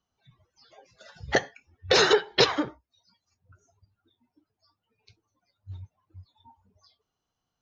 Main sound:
cough